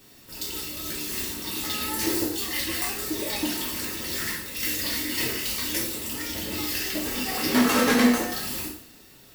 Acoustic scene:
kitchen